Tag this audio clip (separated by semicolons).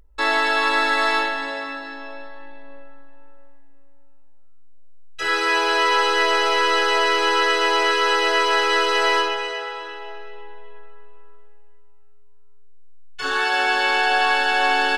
Cathedral; Church; Organ; slow